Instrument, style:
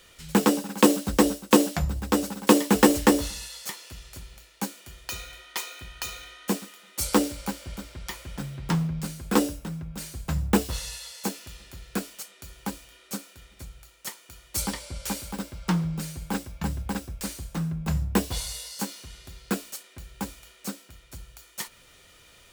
drum kit, latin